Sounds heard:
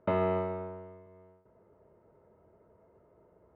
piano, keyboard (musical), musical instrument, music